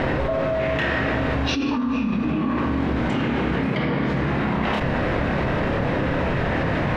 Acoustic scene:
elevator